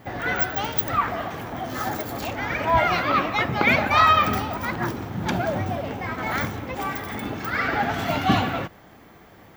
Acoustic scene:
residential area